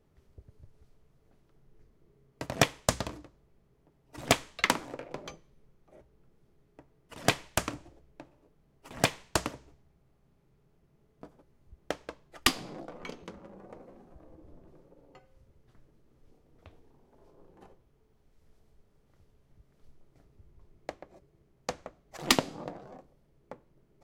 Foosball sounds
Recording of a classic Portuguese foosball table. Various individual samples, hits and ball rolling. Recorded with an H2.
foosball, leaden, matraquilhos, matrecos, mesa, portuguese, table, table-football